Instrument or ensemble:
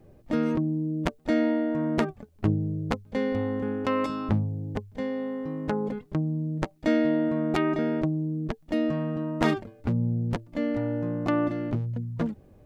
acoustic guitar